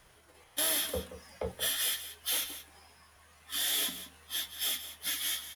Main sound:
sniff